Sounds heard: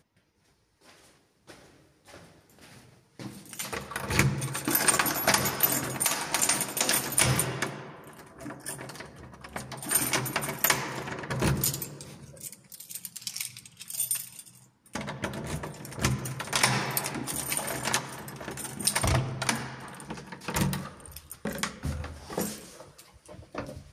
door open close, footsteps, keychain